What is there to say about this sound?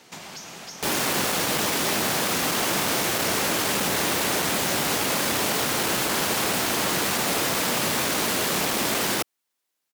Recorded on the road descending from the Sljeme hill with iphone XS.